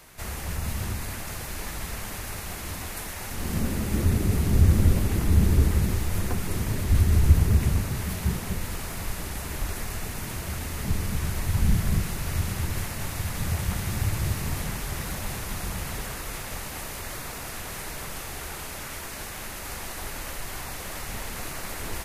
Storm on Ko Samet.